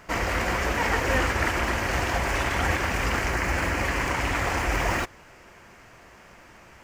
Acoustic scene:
park